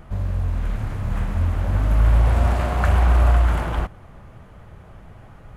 Moscow-center-court 2015.04.06(XY)
Ambience of Moscow court in a historical center.
Quiet close space.
air, Moscow, old, Russia